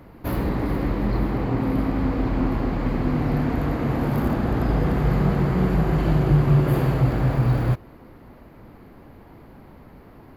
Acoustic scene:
street